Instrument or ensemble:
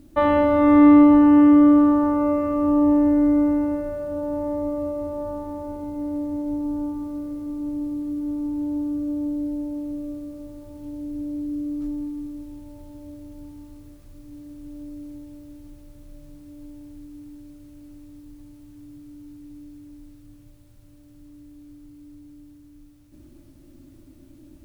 grand piano